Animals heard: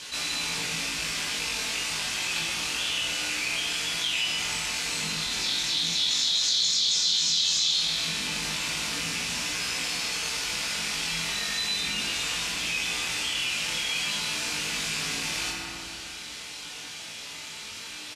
Black-throated Green Warbler, Blackburnian Warbler, Hermit Thrush, Ovenbird, Scarlet Tanager